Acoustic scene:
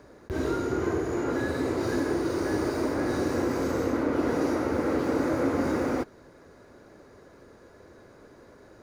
subway